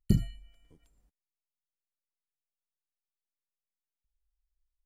Heatsink Small - 15 - Audio - Audio 15
Various samples of a large and small heatsink being hit. Some computer noise and appended silences (due to a batch export).